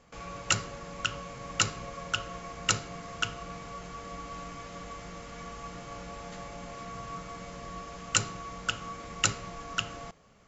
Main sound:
valve